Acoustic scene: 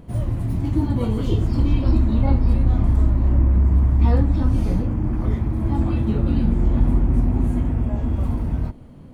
bus